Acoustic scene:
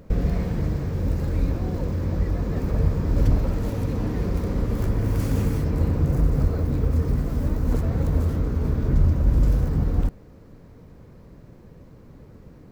car